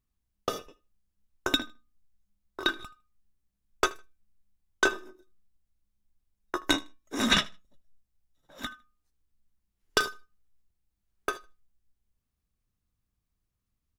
ceramic clay pot lid hits
ceramic, lid, pot, hits, clay